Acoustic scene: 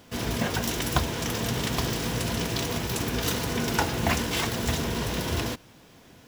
kitchen